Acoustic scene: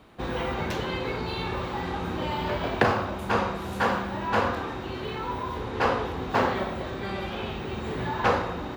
restaurant